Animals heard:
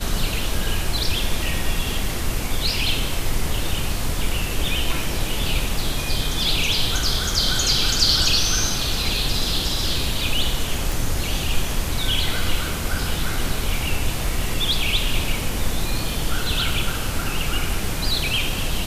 American Crow, Black-and-white Warbler, Black-throated Blue Warbler, Eastern Wood pewee, Ovenbird, Red-eyed Vireo, Wood Thrush